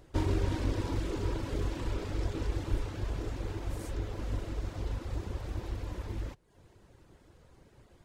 tractor Case II CX90 exterior driving and passby fast close perspective stereo M10
This sound effect was recorded with high quality sound equipment and comes from a sound library called Tractor Case II CX90 which is pack of 34 high quality audio files with a total length of 39 minutes. In this library you'll find various engine sounds recorded onboard and from exterior perspectives, along with foley and other sound effects.
auto, automobile, by, car, city, close, diesel, doppler, exterior, fast, heavy, machine, machinery, mobile, pass, passby, road, slow, tractor, traffic, truck, vehicle